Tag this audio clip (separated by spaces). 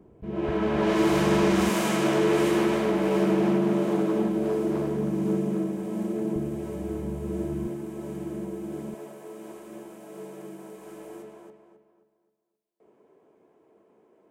choir pad synth warm